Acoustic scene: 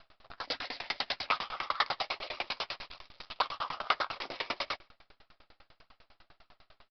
restroom